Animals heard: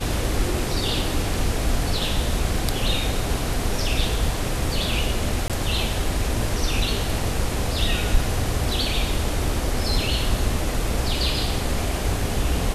Red-eyed Vireo